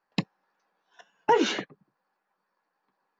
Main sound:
sneeze